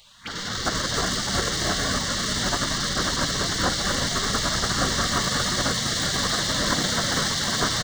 Old Car
vehículo a motor antiguo
Car, Drive, Road, Street, Transport, Vehicle